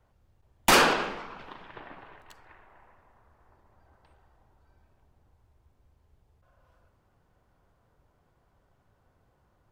44 magnum fired in an open field with a fair amount of echo from surrounding trees.